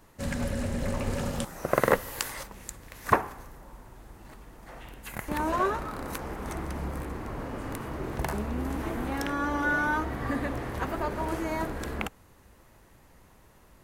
Caçadors de Sons Joan dAustria 03
Soundtrack from the workshop "Caçadors de sons" by the students from Joan d'Àustria school.
Composició del alumnes de 3er de l'ESO del Institut Joan d'Àustria, per el taller Caçadors de sons.